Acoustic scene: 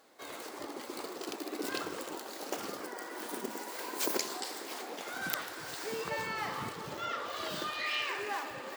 residential area